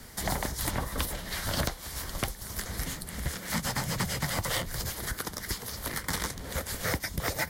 Quill and Parchment
Writing with a quill pen on some parchment... as you do. Recorded with a Zoom H1 as ever.
Parchment, Quill, Writing